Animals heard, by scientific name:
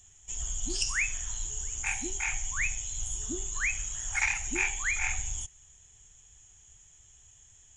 Boana raniceps, Dendropsophus minutus, Leptodactylus fuscus, Leptodactylus labyrinthicus, Scinax fuscovarius